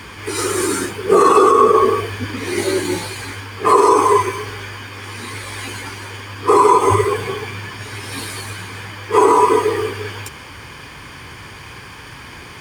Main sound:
sigh